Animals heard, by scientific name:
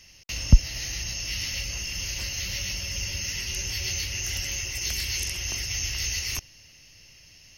Pterophylla camellifolia